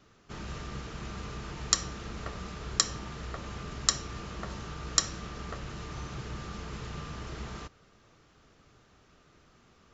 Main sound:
valve